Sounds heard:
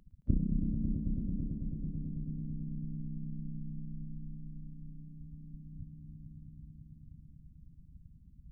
bass guitar, guitar, plucked string instrument, musical instrument, music